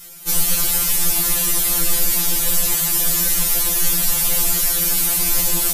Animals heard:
Black-throated Green Warbler